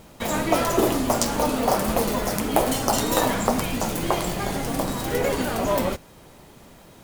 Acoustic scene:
subway station